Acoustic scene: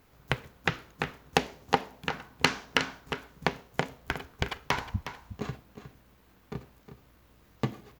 kitchen